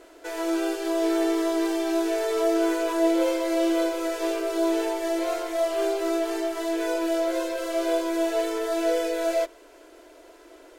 80s synth arpeggio ...
80s synth arpeggio
digital, soundscape, synth, 80s, drone, granular, evolving, analog, waldorf, multisample, multi-sample, experimental, pad, reaktor, electronic, space-pad, ambient, space, arpeggio